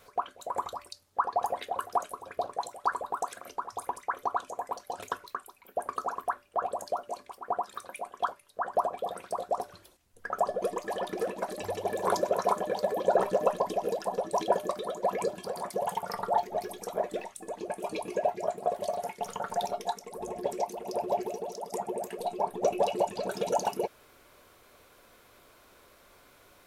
Set of water sounds we made for our sound library in our studio in Chiang Mai, North Thailand. We are called Digital Mixes! Hope these are useful. If you want a quality 5.1 or 2.1 professional mix for your film get in contact! Save some money, come to Thailand!